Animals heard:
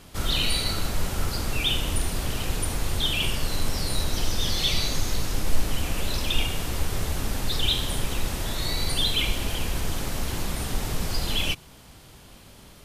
American Crow, Black-throated Blue Warbler, Eastern Chipmunk, Hermit Thrush, Red-eyed Vireo